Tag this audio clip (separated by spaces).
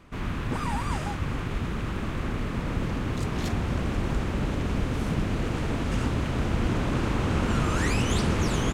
trees squeal wood creak squeak tree field-recording